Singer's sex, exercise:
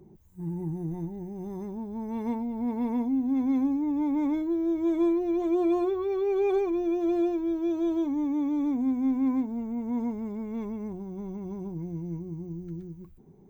male, scales